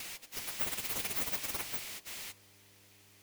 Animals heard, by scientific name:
Poecilimon ebneri